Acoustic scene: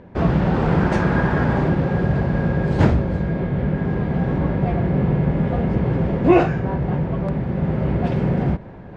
subway